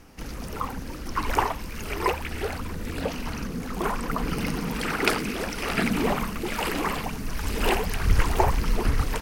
lake boadella waves
Binaural field-recording of the small waves created at the Boadella artifical lake in Catalonia.
okm-II, waves, water, lake, field-recording, soundman, h1, nature, binaural, zoom, boadella, ambiance